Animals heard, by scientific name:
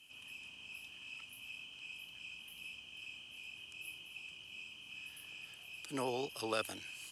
Oecanthus fultoni